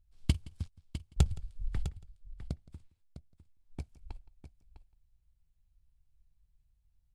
impact the log on the ground